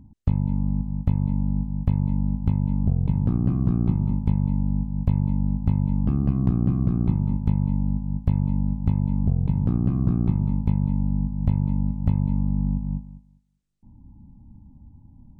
fingerbass loop heavy 150bpm
low slung loop with added compression, starts digging deep.
bassloop, bass, low, bass-loop, heavy